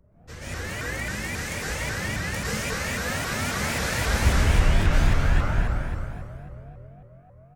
Drum End8
This set of bit for your finals or transition in the trailers.
Use this for your epic cinematic trailer! Or...as you wish :) it's 100% free for all!
Real-time recorded, in Edison by FruityLoops.
In the end, i use Sony SoundForge for volume control edited.
Thanks all, and Enjoy, my Best Friends!
drum, horror, movie-trailer, rhythm, epic-sound, bass, trailer, tribal, trailer-end, dance, loop, epic-drum, deep, beat, end-trailer, mystic, kick, transition-beat